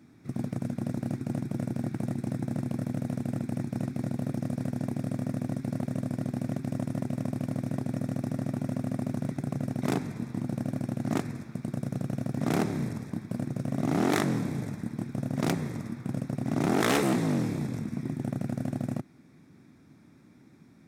Ducati Monster 821 exhaust sound
Bike exhaust sample of Ducati's monster821 bike, Recorded using a Zoom R 16 and a Blue Encore 100 dynamic mic.